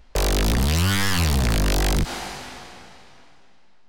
Virtual Riot Growl
Vitual, Growl, Riot, Bass